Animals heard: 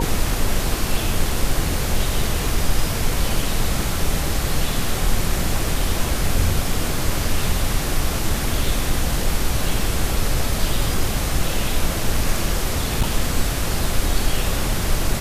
Red-eyed Vireo